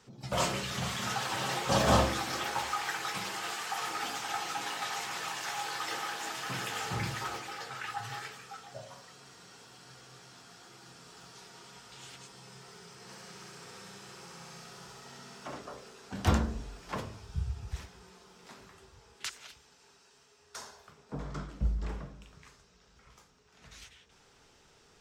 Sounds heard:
door open close, footsteps, light switch, toilet flushing